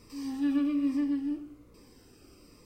ghostly giggle
haunted, paranormal, giggle, creepy, phantom, haunting, sinister, ghost, horror, ghostly, spooky